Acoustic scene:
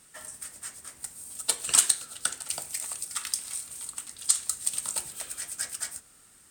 restroom